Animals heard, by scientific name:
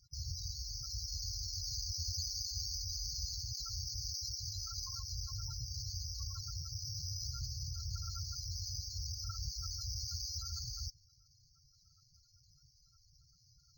Magicicada septendecim